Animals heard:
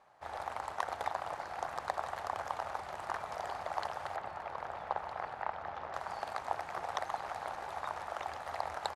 Gray Catbird